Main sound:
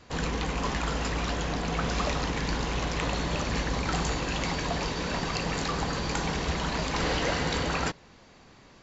pump